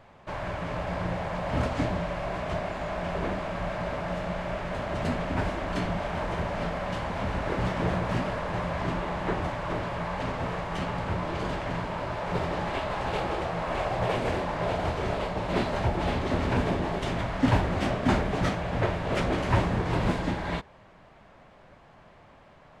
between passenger wagons 20130329 3
Sound between passenger wagons. Outdoor.
Recorded: 29-03-2013.
travel, railway